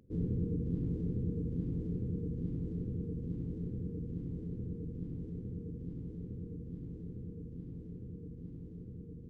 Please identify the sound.
a delayed drone sound